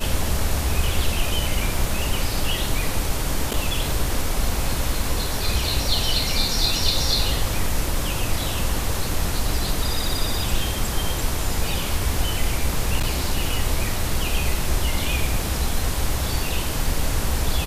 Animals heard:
American Robin, Ovenbird, Red-eyed Vireo, Song Sparrow